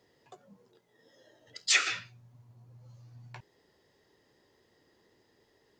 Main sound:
sneeze